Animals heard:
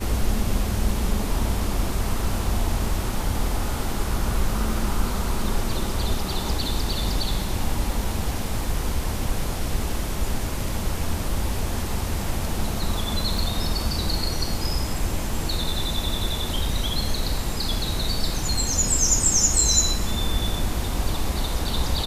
Black-and-white Warbler, Black-capped Chickadee, Ovenbird, Winter Wren